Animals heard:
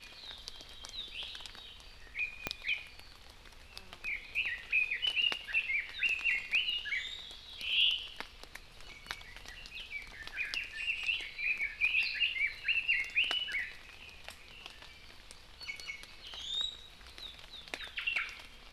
Iiwi, Omao, Red-billed Leiothrix